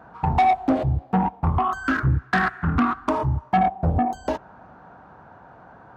Regular, weighing, quite hypnotic industrial loop. Some harmonic notes around Cm7b5. 100 bpm.
ambient, filtered, rythm, percussion, resonant, dark, loop, processed, machine